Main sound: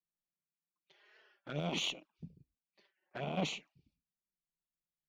sneeze